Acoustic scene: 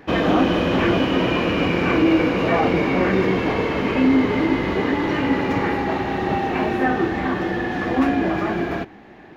subway